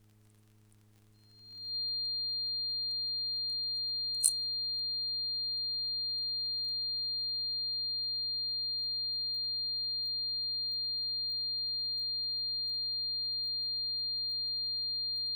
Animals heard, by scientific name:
Poecilimon deplanatus